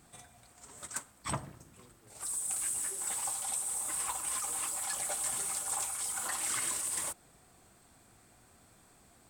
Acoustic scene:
kitchen